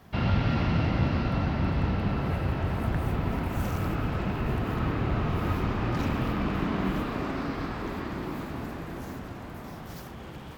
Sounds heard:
fixed-wing aircraft and airplane, aircraft, vehicle